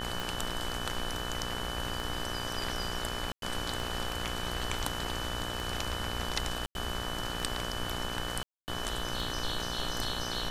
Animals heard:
Ovenbird, Yellow-rumped Warbler